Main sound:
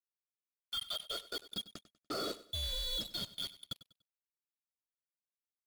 laughter